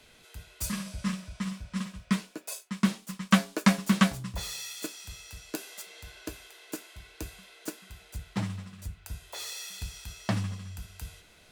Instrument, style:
drum kit, latin